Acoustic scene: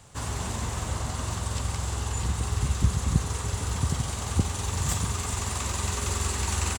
street